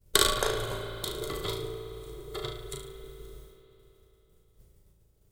Tin can hitting the ground and rolling to a stop